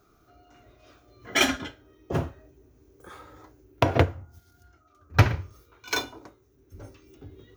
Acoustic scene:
kitchen